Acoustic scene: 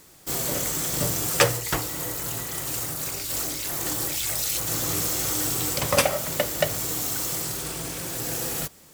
kitchen